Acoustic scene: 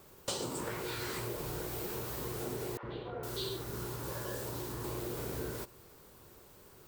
elevator